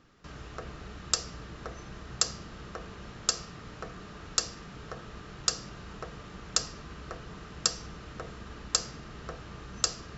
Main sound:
valve